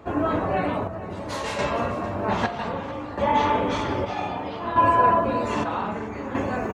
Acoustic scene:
cafe